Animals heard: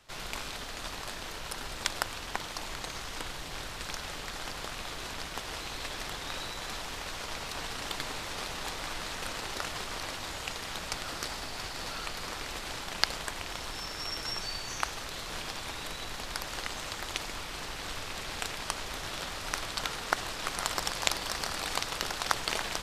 Black-throated Green Warbler, Eastern Wood pewee, Pine Warbler